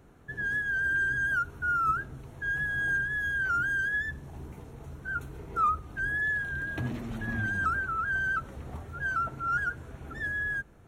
This is a recording of an escalator at the main bus station in Helsinki, Finland. I heard it making this sound one day. It was quite loud in the space and I heard if from far away. It sounded like a street performer playing an odd instrument. I imagined that a drummer would have had fun jamming along with this.
I missed the opportunity to record it that week, but luckily the thing wasn't fixed the next week when I was again at the same place.
This was recorded with iPhone Xr, so it's not super quality (I actually took a video really close to the escalator, hoping the video recording gives the best sound), but maybe somebody finds some use for this (the sound can likely be well isolated). This is as unprocessed as it can be, straight from the original video.